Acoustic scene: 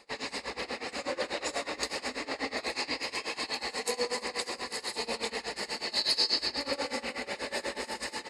subway station